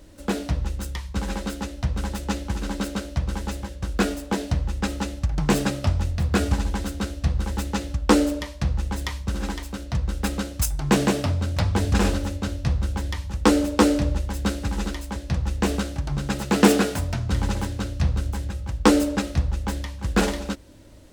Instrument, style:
drum kit, latin